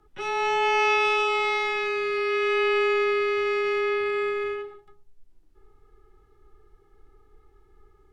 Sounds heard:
bowed string instrument, musical instrument, music